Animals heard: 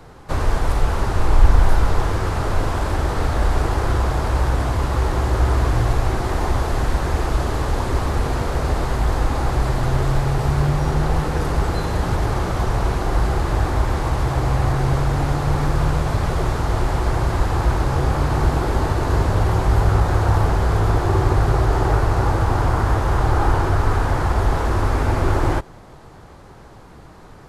Song Sparrow